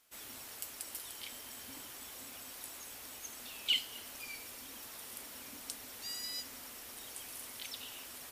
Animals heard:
Fork-tailed Drongo, Gray-backed Camaroptera